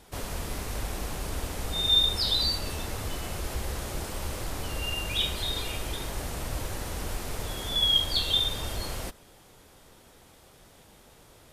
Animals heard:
Hermit Thrush